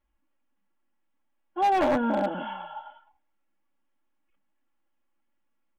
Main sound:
sigh